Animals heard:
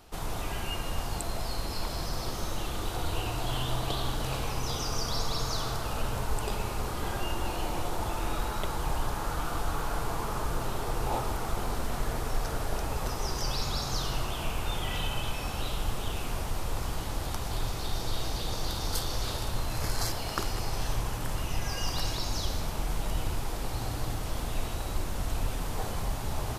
American Robin, Black-throated Blue Warbler, Chestnut-sided Warbler, Eastern Wood pewee, Ovenbird, Scarlet Tanager, Wood Thrush